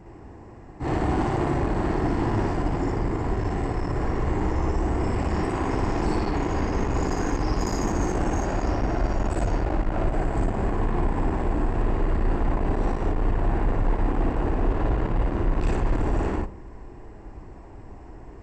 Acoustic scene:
street